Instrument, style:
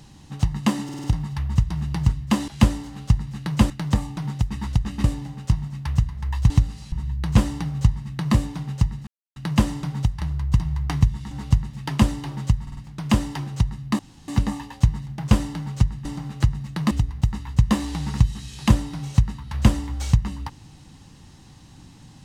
drum kit, rock